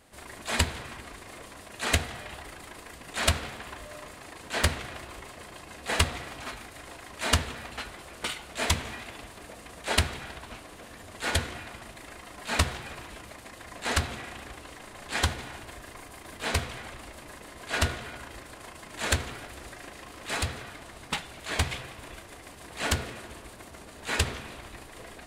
construction nail pile 2
Constriction of the building. Sound of nail pile.
Recorded at 2012-11-01.
building-construction, city, construction, growl, nail-pile, noise, pile, rumble, tractor